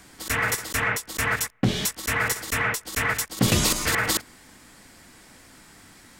Breakcorey loops recorded around 270 Miles Per Hour. Took a few
breakbeats into Zero X beat creator and exported each piece (slice it